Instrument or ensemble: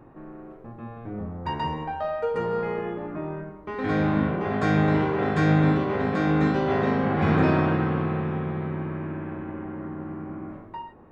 solo piano